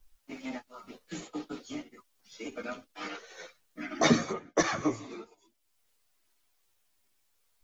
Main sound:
cough